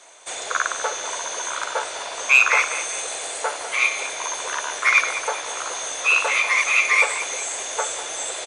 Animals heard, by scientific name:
Boana albomarginata, Boana faber, Phyllomedusa distincta